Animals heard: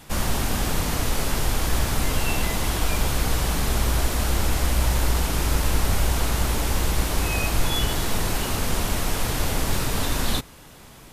Hermit Thrush, Ovenbird